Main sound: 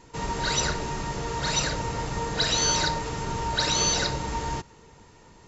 slide rail